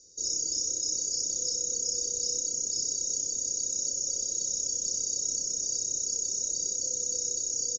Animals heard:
Amazonian Trogon, Gray-fronted Dove, unidentified bird